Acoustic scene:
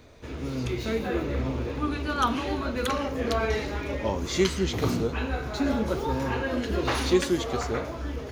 restaurant